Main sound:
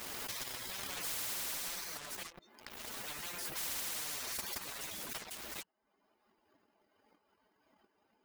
sigh